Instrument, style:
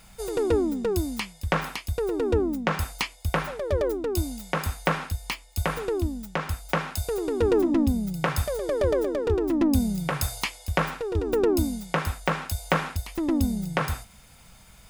drum kit, latin